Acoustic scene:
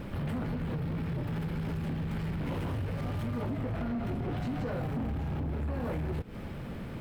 bus